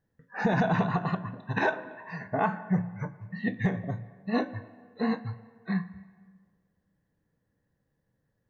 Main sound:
laughter